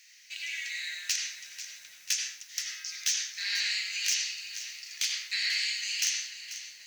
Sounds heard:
acoustic guitar, human voice, guitar, plucked string instrument, musical instrument, music